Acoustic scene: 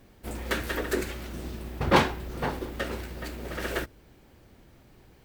kitchen